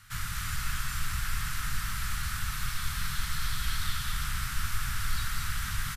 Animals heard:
Blackburnian Warbler, Ovenbird, Red-eyed Vireo